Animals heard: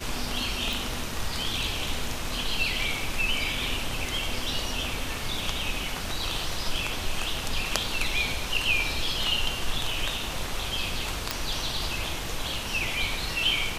American Robin, Red-eyed Vireo